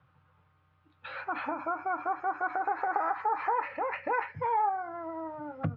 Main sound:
laughter